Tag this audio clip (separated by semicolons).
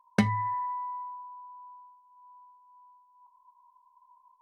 multisample; guitar; 1-shot; velocity; acoustic